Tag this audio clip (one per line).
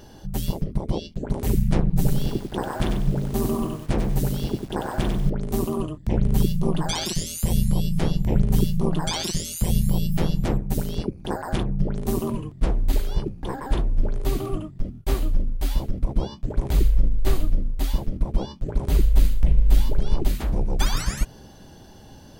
techno
rhythm
step
110
loop
Jiggerwurst
bpm
club
rock
beat
hip
Drum
jazz
edm
hydrogen
dub
rap
trap
hop
music
house